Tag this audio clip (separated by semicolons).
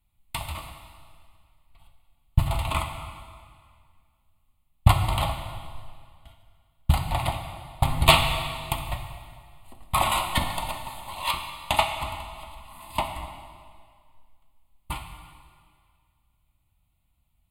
aluminum; clang; clank; drop; hit; impact; metal; metallic; plate